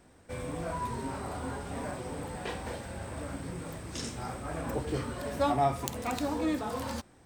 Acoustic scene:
restaurant